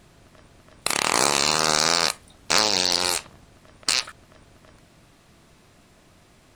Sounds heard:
fart